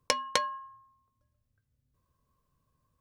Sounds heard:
percussion, musical instrument, music